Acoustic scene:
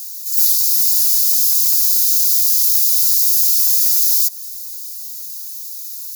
restroom